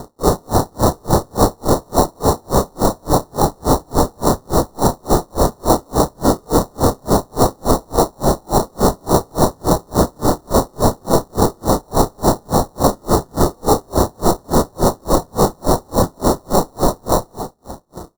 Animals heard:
Black-throated Blue Warbler, Eastern Wood pewee, Ovenbird, Red-eyed Vireo